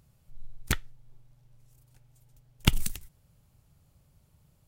Take a card and put away
Someone taking a card and putting it away.
away, put, take